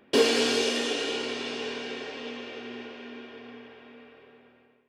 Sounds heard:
crash cymbal, cymbal, percussion, musical instrument, music